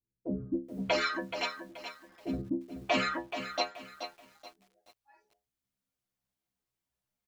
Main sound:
cough